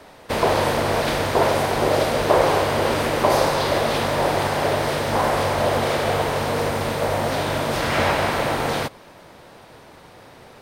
two women walking in subway
Two women with high heels passing by consecutively in a subway of a Cologne underground station.OKM binaurals, Marantz PMD671